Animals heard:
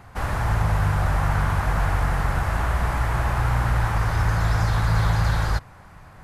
Ovenbird